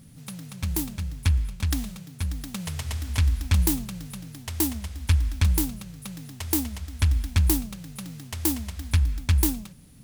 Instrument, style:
drum kit, rock